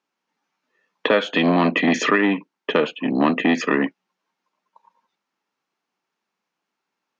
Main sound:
cough